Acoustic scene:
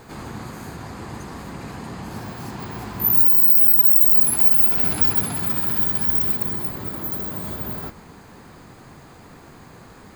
street